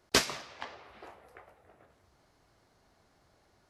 This is real shot sound effect that I've recorded on shooting range. Sound of 9MM.
9MM, Pistol, Shot